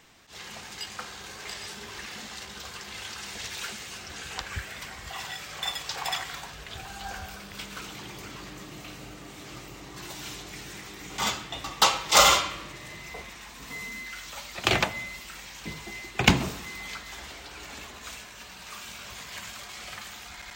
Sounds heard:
cutlery dishes, microwave, running water